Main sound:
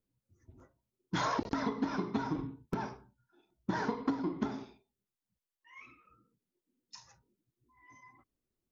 laughter